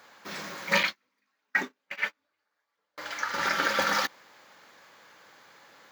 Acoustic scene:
restroom